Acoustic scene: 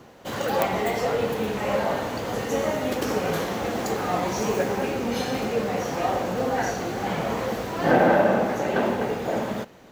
cafe